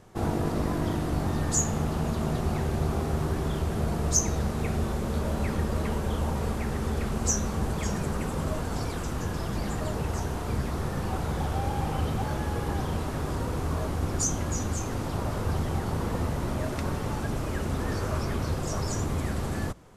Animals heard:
Rufous-capped Warbler, Rufous-naped Wren